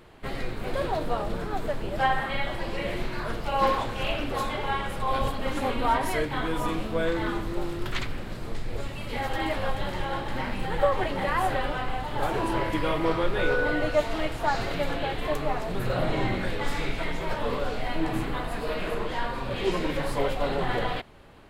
Valencia Manises airport departure 1- waiting room flight calls
In the waiting room at Valencia Airport Manises, chatter from the crowd (Spanish, Portuguese and other languages), several announcements for the flight departure of Ryanair to Porto
Then there is the descent through the corridors and stairs down to the flight runways
Recorded with binaural head-worn microphones soundman okm.